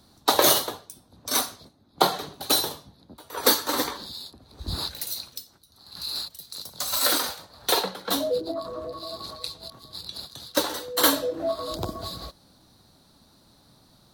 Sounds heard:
cutlery dishes, phone ringing